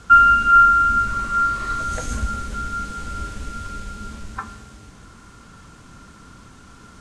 a multisample pack of piano strings played with a finger
fingered, piano, strings, multi